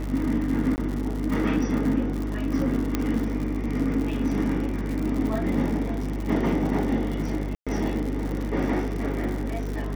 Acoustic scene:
subway